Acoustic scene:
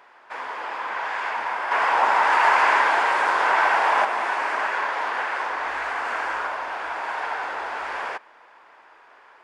street